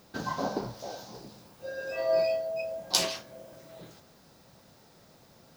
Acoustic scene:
elevator